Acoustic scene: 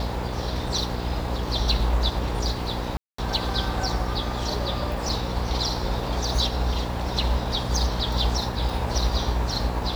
park